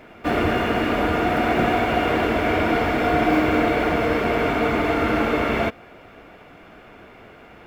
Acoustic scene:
subway